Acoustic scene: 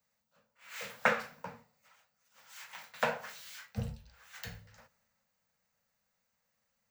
restroom